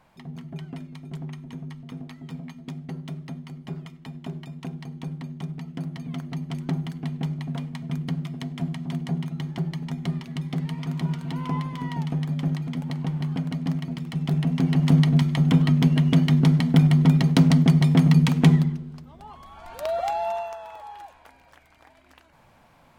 shimbashi festival taiko
Taiko Drumming at a street fair in the Shimbashi neighborhood of Tokyo. This drumming marks the end of the festival. You can hear cheers and applause afterwards.
Recording made on 24 July 2009 with a Zoom H4 recorder.
asia, dance, festival, japan, shimbashi, taiko, tokyo